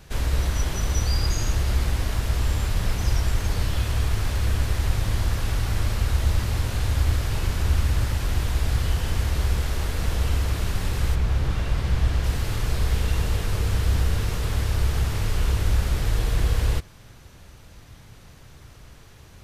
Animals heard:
Black-throated Green Warbler, Brown Creeper